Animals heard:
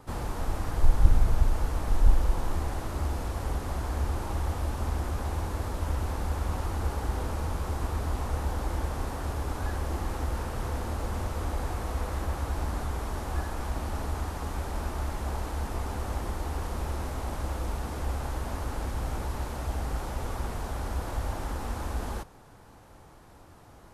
Snow Goose